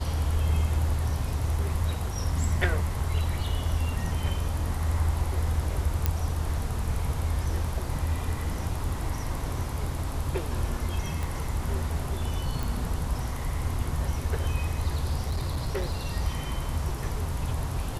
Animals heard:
Common Yellowthroat, Wood Thrush